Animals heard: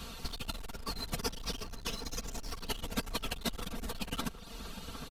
Black-throated Blue Warbler, Northern Parula, Red-eyed Vireo, Unknown Mammal